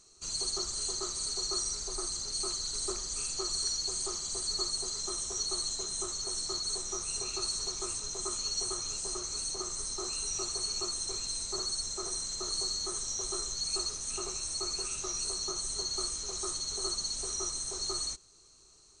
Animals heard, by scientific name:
Boana albomarginata, Boana faber, Scinax alter